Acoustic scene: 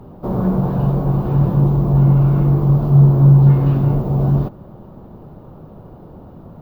elevator